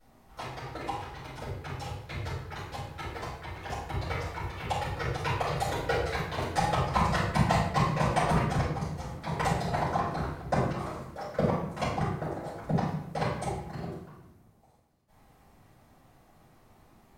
Hevoset, tulo, kaviot / Two horses approaching walking on asphalt, stopping, hooves clattering
Kaksi hevosta lähestyy käyden asfaltilla, pysähtyvät, kavioiden kopsetta.
Paikka/Place: Suomi / Finland / Kitee, Sarvisaari
Aika/Date: 12.07.1982